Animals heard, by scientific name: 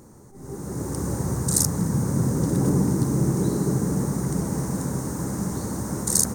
Chorthippus brunneus